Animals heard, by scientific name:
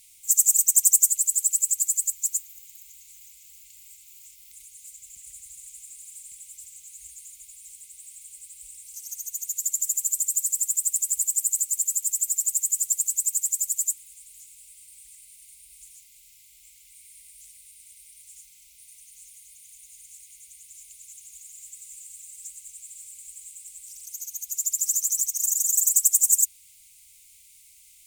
Pholidoptera littoralis